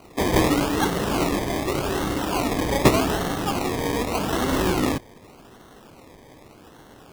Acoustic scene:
restaurant